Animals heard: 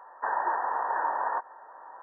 Gray Catbird